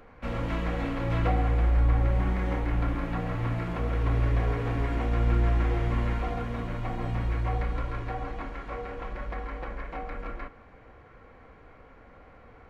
This is music for if you have a super hero who is about to change into his super hero form! or is getting ready to suit up! or a montage of him training and finally he is ready!
Maurice "YoungBlaze" Clopton